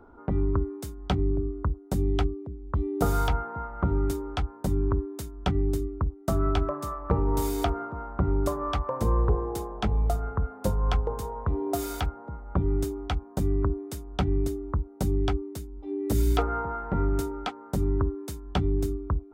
Sunrise Session
It's sunrise & the party is slowly winding down.